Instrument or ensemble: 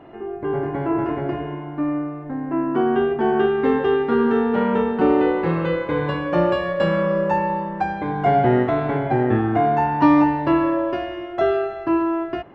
solo piano